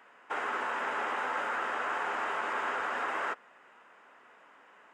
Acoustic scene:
elevator